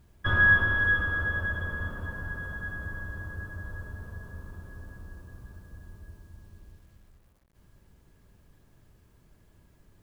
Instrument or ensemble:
grand piano